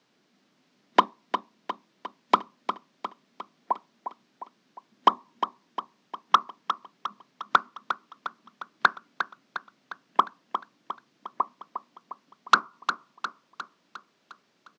Popping noises of varying volume.